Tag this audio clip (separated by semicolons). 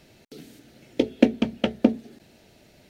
door; knocking; stuff; wood